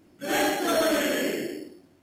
A crowd screaming victory! Down-samples to 8-bit resolution.
crowd, nes, nintendo, victory, vocal